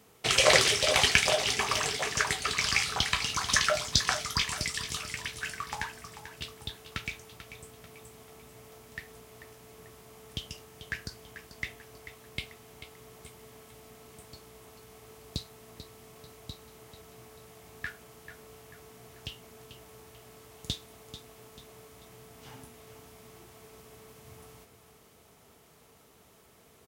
Filling up a bathtub with water.